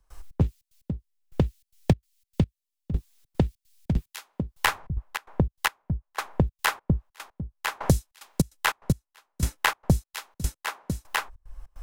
Simple drumloop. I'm often looking for simple 909 drum loops.
Clip starts with 8 drumbeats, then 8 claps added and at last 8 closed high hats added.
Only adjustments are velocity changes.